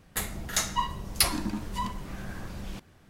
A noisy ceiling fan.